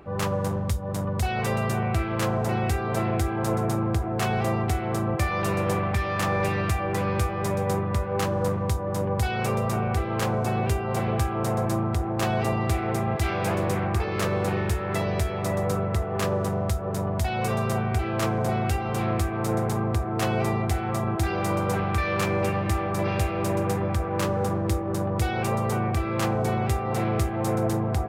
Guitar jam im Am (Ableton live)
This is simple live improvisation with help Abletone live, where I played on my electric guitar. Recorded the guitar, bass, and drums loops for accompaniment, and use an echo-distortion electric guitar for a solo-lead party.
The sequence of chords - Am & G.
Temp - 120 bpm.
It will suit like a soundtrack for your different needs or background music for your podcasts. Enjoy:)